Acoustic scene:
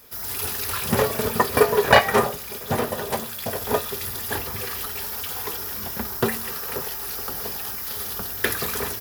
kitchen